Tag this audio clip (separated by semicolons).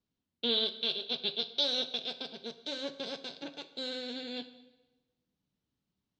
looney-tunes; funny; insect; cartoon; vocal; mel-blanc; fanfare; ant